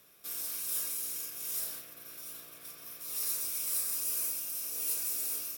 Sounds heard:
engine